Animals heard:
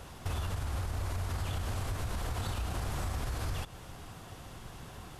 Red-eyed Vireo